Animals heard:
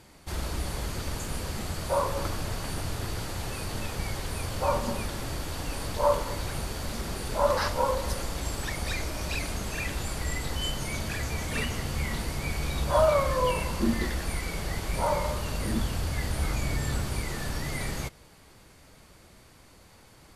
Yellow-backed Oriole, unidentified bird